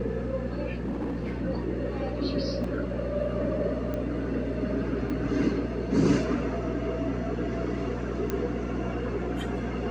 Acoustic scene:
subway